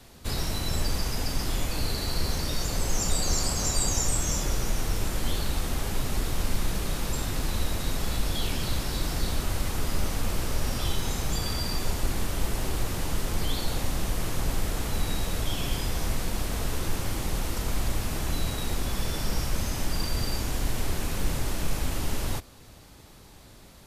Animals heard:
Black-and-white Warbler, Black-capped Chickadee, Black-throated Green Warbler, Blue-headed Vireo, Ovenbird, Winter Wren